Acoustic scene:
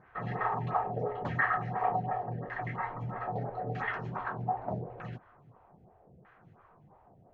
restroom